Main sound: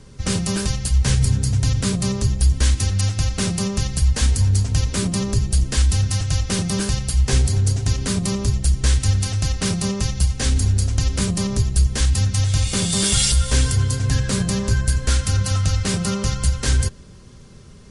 drums